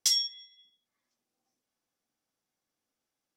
Sword Clash (56)
This sound was recorded with an iPod touch (5th gen)
The sound you hear is actually just a couple of large kitchen spatulas clashing together
clang, ding, hit, iPod, knife, metal, metal-on-metal, ringing, slash, stainless, sword, ting